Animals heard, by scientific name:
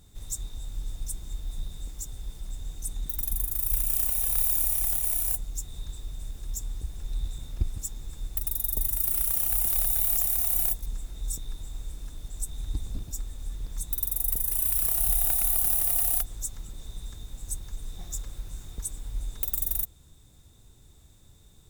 Saga hellenica